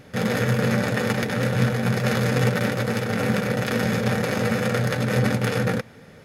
Gas Wall Heater
Short, direct recording of a gas powered wall heater's open flame.
Appliance, DR-100, Fire, Flame, Gas, Heater, II, Mk, Tascam